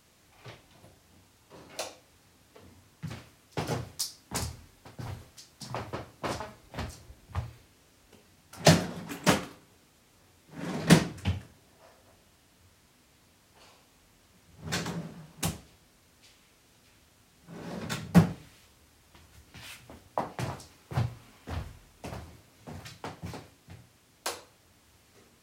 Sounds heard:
footsteps, light switch, wardrobe drawer open close